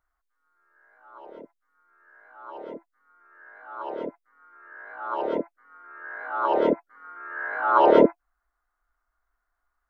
Plughole 1 longest and delay reversed
Synthetic sound out of propellerhead reason 5.1